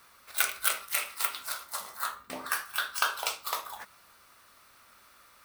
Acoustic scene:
restroom